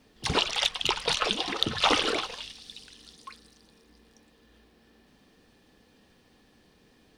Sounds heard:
splash and splatter, liquid